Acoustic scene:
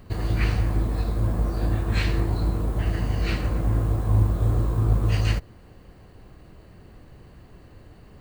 park